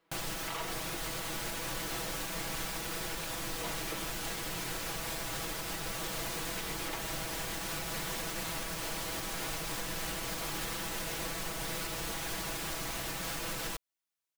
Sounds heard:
drawer open or close, domestic sounds and home sounds